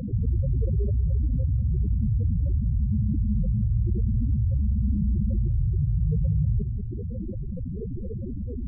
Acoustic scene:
residential area